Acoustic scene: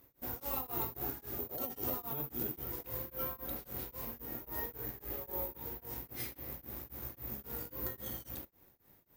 restaurant